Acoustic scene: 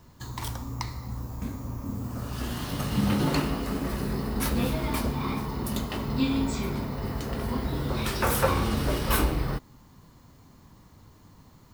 elevator